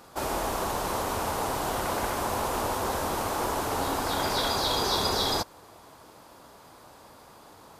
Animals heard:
Ovenbird